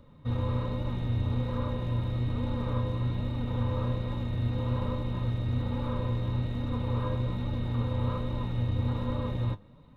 Contact microphone recording of an Agilent Tri-Scroll vacuum pump made with the microphone on the front cover plate
Contact, Industrial, Machinery, Mechanical, Mono, Pump, Vacuum